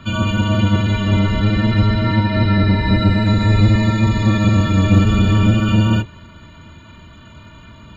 THE REAL VIRUS 06 - BELL DRONE - G#3
Drone bell sound. Ambient landscape. All done on my Virus TI. Sequencing done within Cubase 5, audio editing within Wavelab 6.